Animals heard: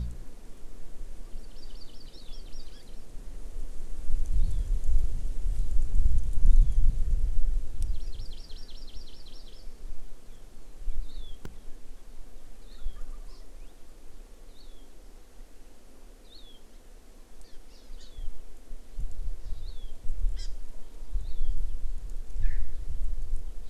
Hawaii Amakihi, Wild Turkey